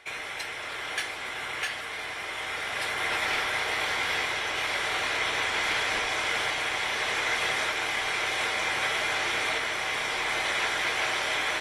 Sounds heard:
frying (food), domestic sounds and home sounds